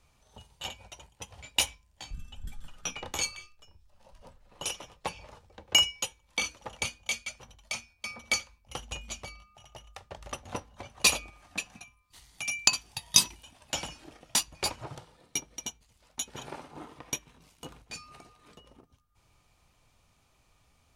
Glasses Kitchen IO
A kitchen kind of sound i made by putting some cups, glasses and other stuff onto a table and then randomly pushed them against each other.
ambience, athmo, cups, glass, glasses, home, kitchen